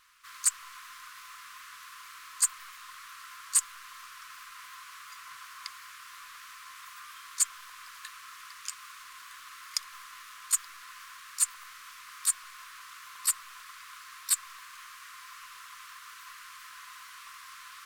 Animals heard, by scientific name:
Eupholidoptera megastyla